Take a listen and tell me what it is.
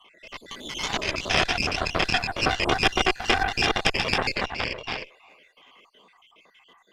2. of 4 Monster Screams (Dry and with Reverb)
Monster Scream 2 WET
wet, Huge, Growl, Spooky, Film, Scream, Roar, Movie, Creepy, Sounddesign, Sci-Fi, High, Fantasy, Mystery, Horror, Atmosphere, Scary, pitch, Game, Creature, Eerie, Strange, Effect, Sound-Design, Sound, Reverb, Monster